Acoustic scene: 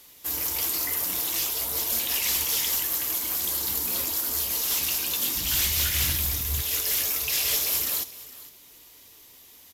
restroom